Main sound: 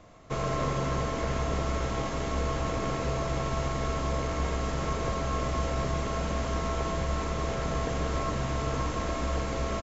fan